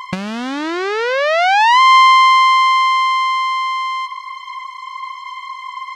Regular Game Sounds 1
You may use these sounds freely if
you think they're usefull.
I made them in Nanostudio with the Eden's synths
mostly one instrument (the Eden) multiple notes some effect
(hall i believe) sometimes and here and then multi
intstruments.
(they are very easy to make in nanostudio (=Freeware!))
I edited the mixdown afterwards with oceanaudio,
used a normalise effect for maximum DB.
If you want to use them for any production or whatever
20-02-2014
effect, game, sound